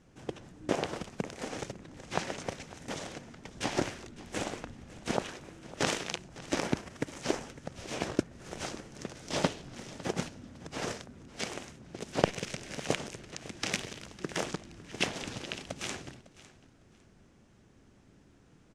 Walk in snow
Walking in crispy snow. Various versions.